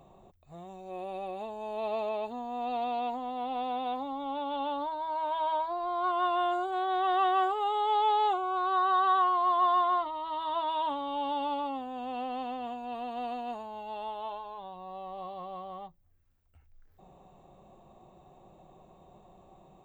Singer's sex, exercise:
male, scales